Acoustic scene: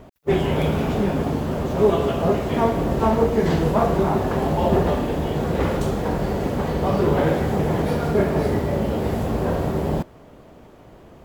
street